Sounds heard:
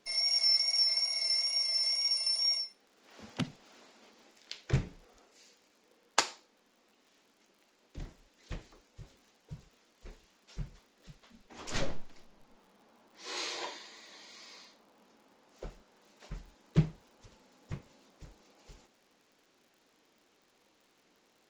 door open close, footsteps, light switch, phone ringing, window open close